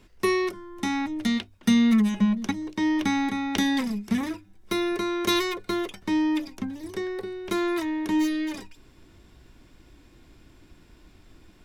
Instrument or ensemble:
acoustic guitar